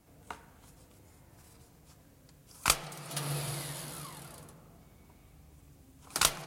Kellokorttilaite, leimauksia / Old time clock from the 1960s, several clock in, punch in sounds, echoing
Vanha kellokorttien leimauslaite, 1960-luku. Leimauksia hieman kaikuvassa tilassa.
Paikka/Place: Suomi / Finland / Helsinki
Aika/Date: 1969
Clock, Clock-in, Field-Recording, Finland, Finnish-Broadcasting-Company, Kellokortti, Kellokorttilaite, Leimata, Leimaus, Punch-in, Soundfx, Suomi, Tehosteet, Time-clock, Voimajohdot, Yle, Yleisradio